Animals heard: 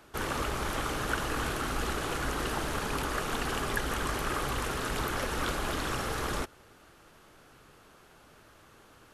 American Woodcock